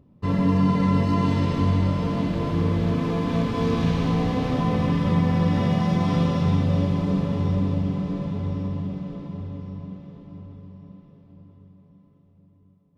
another drone
I recorded a bunch of guitar noodling to a Fostex X-26 four-track recorder, then recorded the tape to my computer with Goldwave wherein I cut out a segment which was looped and then processed with reverb effects and other VSTs in FL Studio.